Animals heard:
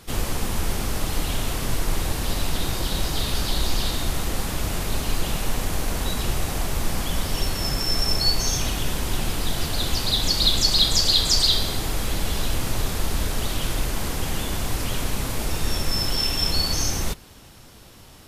Black-throated Green Warbler, Ovenbird, Red-eyed Vireo